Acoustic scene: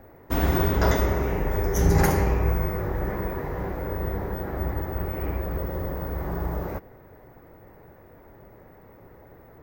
elevator